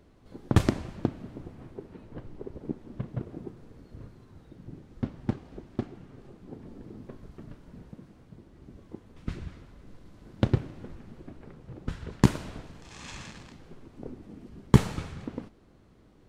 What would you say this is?
2023 New Year Celebration on Pattaya Beach with Loud Fireworks, recorded with Audio Technica USB audio interface and de-clipped with iZotope RX 8.
explosion, new-year, boom, fireworks, beach